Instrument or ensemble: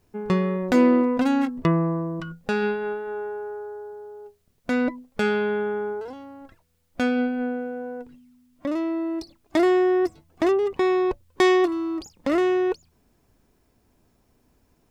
acoustic guitar